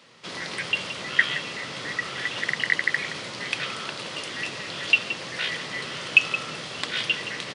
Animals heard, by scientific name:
Boana bischoffi, Scinax perereca, Sphaenorhynchus surdus